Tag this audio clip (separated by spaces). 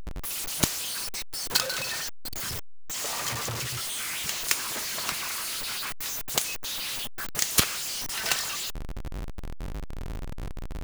drop Wood snap small